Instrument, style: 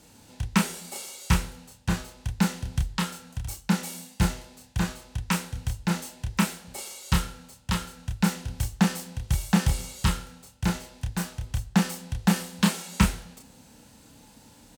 drum kit, neworleans